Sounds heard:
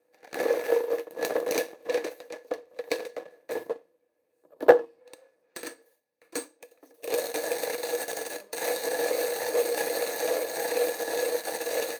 coffee machine